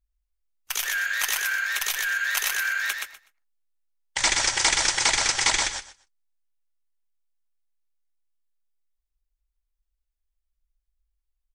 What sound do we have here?
camera shutter nikon dslr